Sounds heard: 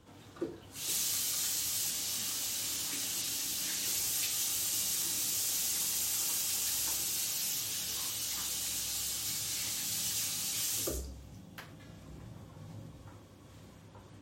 running water, toilet flushing